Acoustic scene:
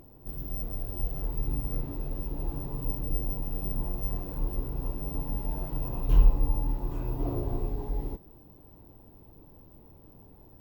elevator